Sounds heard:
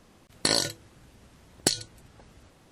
fart